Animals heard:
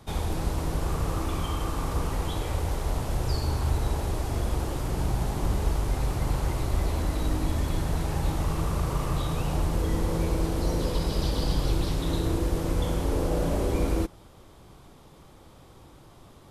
Gray Catbird, Northern Waterthrush